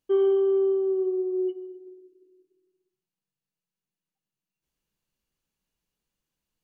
clean guitar bend
Note bend with a Gibson Les Paul guitar plugged onto a Marshall amplifier with some reverberation.
bend, clean, guitar, reverb